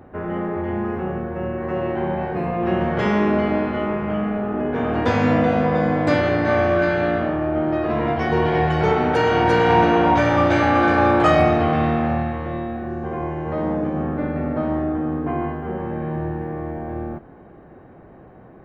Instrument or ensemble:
solo piano